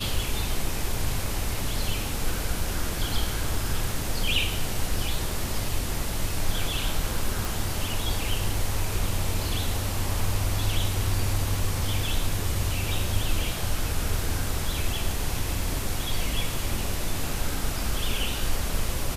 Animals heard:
American Crow, Red-eyed Vireo